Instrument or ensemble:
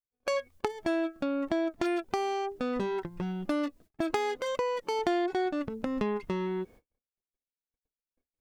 acoustic guitar